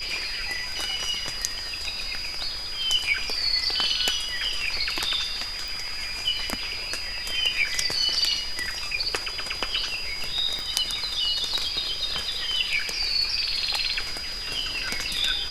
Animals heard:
Apapane, Hawaii Akepa, Hawaii Amakihi, Iiwi, Omao, Warbling White-eye